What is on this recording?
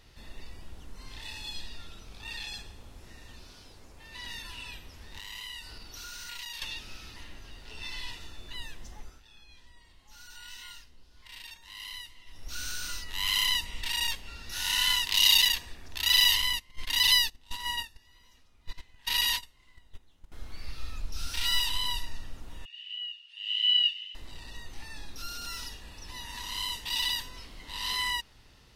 Perth Black Cockatoos at Dusk
This is a snippet of Perth's majestic bird life. The birds that feature in this recording are Black Cockatoos, and it was taken at the Kensington Bushland Reserve at dusk. These birds are tribal, have incredible energy, and are extremely communicative, and hearing them squawk is one of my favourite parts of living here.
australia, bird, birds, birdsong, cockatoo, field-recording, forest, nature, perth, summer, western-australia